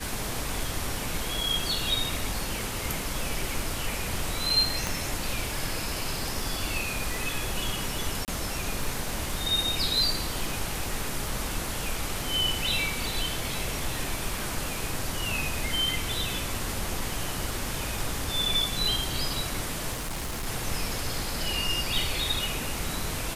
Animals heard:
Hermit Thrush, Hermit Warbler, Orange-crowned Warbler